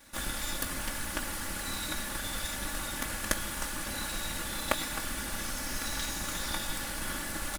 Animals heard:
Black-capped Chickadee, Northern Parula